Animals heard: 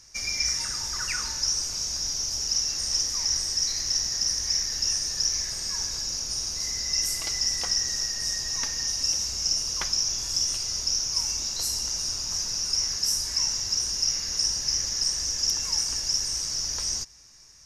Barred Forest-Falcon, Black-faced Antthrush, Buff-throated Woodcreeper, Gray Antbird, Hauxwell's Thrush, Thrush-like Wren